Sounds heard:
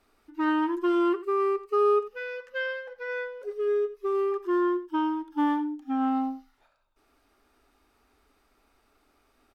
wind instrument and woodwind instrument, musical instrument, music